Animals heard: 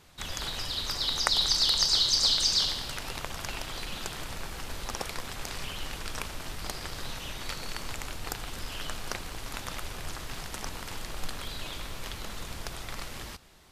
Black-throated Green Warbler, Hermit Thrush, Ovenbird, Red-eyed Vireo